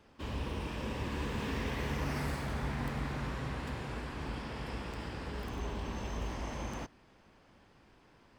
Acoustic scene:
street